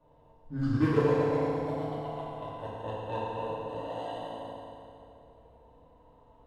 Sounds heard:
laughter, human voice